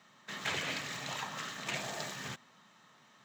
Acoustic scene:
kitchen